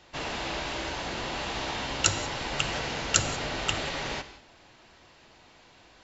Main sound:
valve